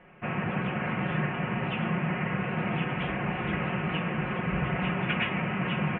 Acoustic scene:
park